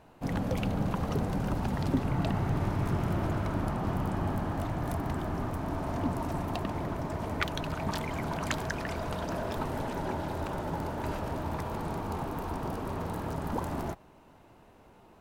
tidepool close
Close in recording of a small pocket of a tide pool. Waves & barnacles. Recorded w/ D-50 internals, in XY.
roar, close, ocean, beach, surf, field-recording, waves